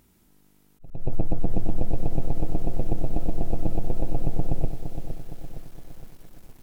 spaceship 2 sharp
This sound is generated by an 80's synthesizer ensoniq sq1 plus which memory banks have gone bad. I recorded the sound because I thought that it would be excellent as a creepy sci-fi spaceship sound
artificial, creepy, drone, engine, horror, scary, sci-fi, scifi, space, spaceship, submarine